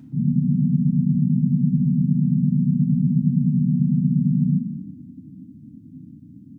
1-octave--12-semitones
Have you ever wondered how an octave of simultaneously played tones sounds like? Here it is, a 12 notes pattern (12 semitones from C to B, 12-TET logarithmic scale with A=220Hz), made of equally loud, pure sinus tones.
experiment, notes, octave, tones